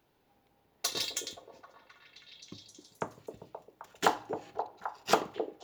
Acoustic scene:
kitchen